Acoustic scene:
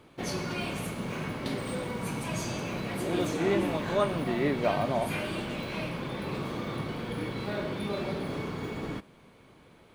subway station